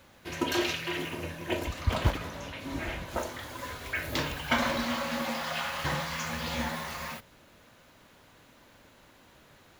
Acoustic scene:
restroom